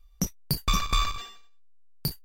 Real 0bject count2
Weird industrial/experimental novelty loops.
electric, industrial, effects, noise